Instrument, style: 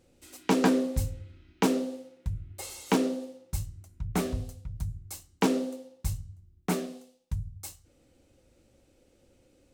drum kit, funk